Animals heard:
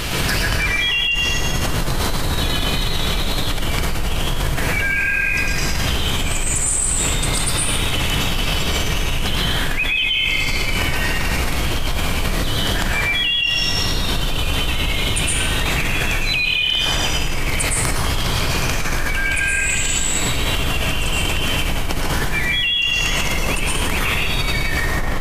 Bay-breasted Warbler, Black-throated Blue Warbler, Eastern Chipmunk, Rose-breasted Grosbeak, Veery, Wood Thrush